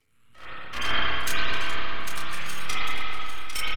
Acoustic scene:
kitchen